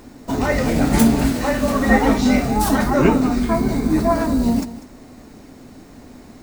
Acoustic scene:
crowded indoor